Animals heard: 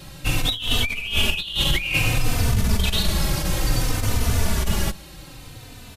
Red-eyed Vireo, Scarlet Tanager, Winter Wren